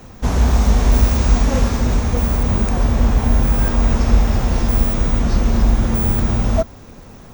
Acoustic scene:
bus